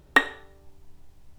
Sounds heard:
bowed string instrument, musical instrument, music